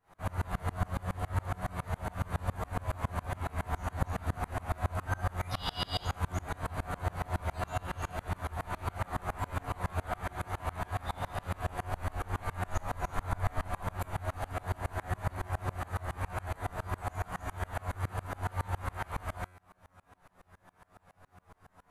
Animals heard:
Red-winged Blackbird